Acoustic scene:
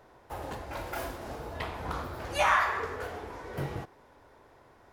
restaurant